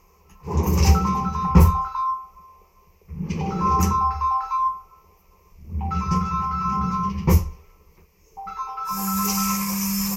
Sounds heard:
phone ringing, running water, wardrobe drawer open close